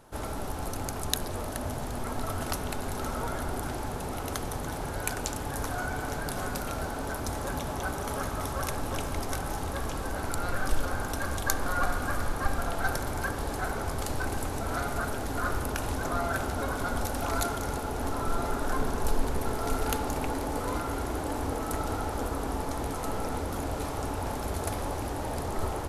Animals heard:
Canada Goose